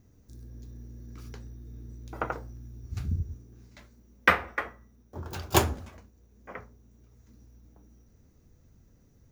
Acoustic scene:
kitchen